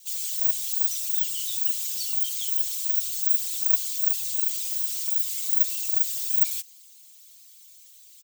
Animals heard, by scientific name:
Platycleis albopunctata